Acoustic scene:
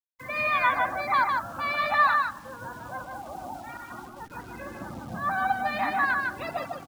residential area